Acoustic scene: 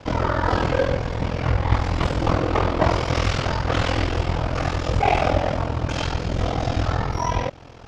restaurant